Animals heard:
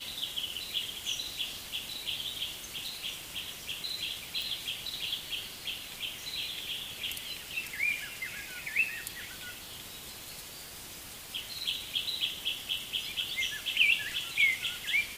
Cape Robin-Chat, Gray Apalis